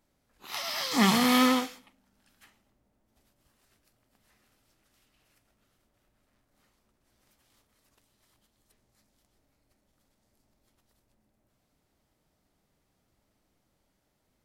Nose Blowing
Blowing my nose.
Recorded with Zoom H2. Edited with Audacity.
depressed, handkerchief, mucus, nasal, sad, snot, virus